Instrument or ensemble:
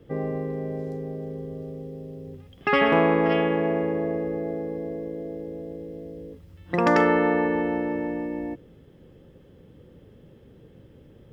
electric guitar